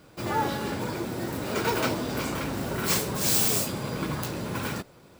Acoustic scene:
crowded indoor